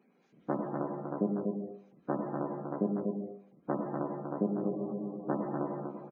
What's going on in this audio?
beat with kaoos
kaoos, mix, sample